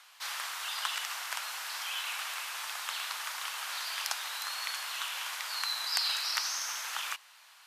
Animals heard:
Black-throated Blue Warbler, Eastern Wood pewee, Red-eyed Vireo